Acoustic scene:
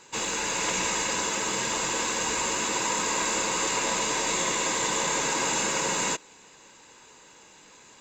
car